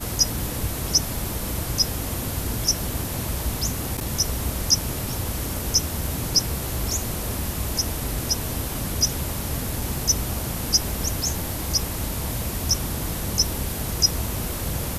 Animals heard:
White-crowned Sparrow